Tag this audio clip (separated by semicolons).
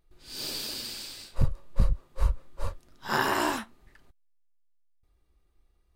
cleaning; dental; hygiene; water